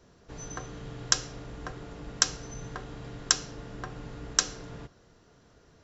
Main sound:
valve